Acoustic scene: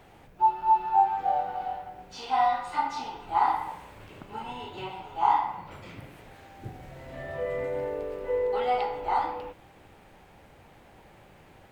elevator